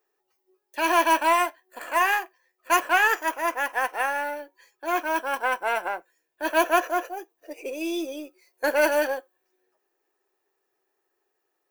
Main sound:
laughter